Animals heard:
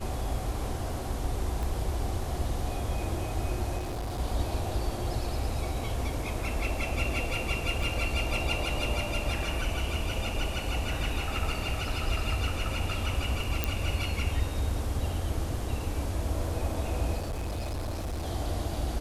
Northern Flicker, Tufted Titmouse